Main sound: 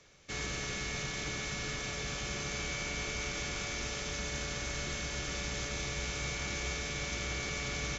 pump